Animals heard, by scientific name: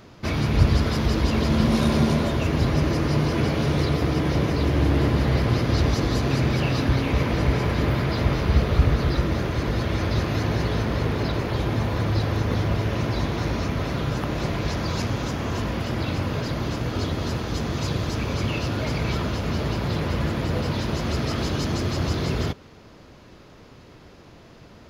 Cryptotympana takasagona